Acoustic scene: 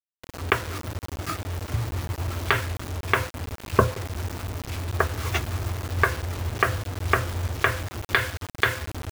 kitchen